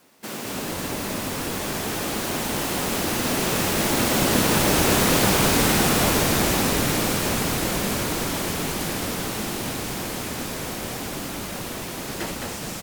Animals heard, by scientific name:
Chorthippus mollis